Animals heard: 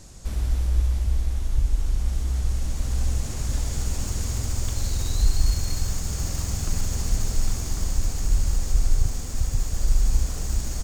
Eastern Wood-Pewee